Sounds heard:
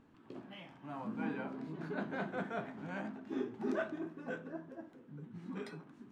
laughter, human voice